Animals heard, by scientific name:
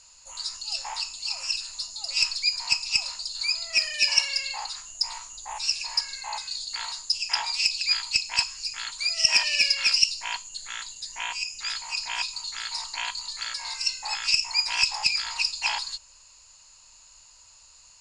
Dendropsophus minutus, Dendropsophus nanus, Leptodactylus elenae, Physalaemus albonotatus, Physalaemus cuvieri, Scinax fuscovarius